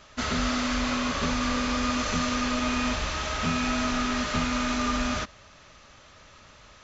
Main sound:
slide rail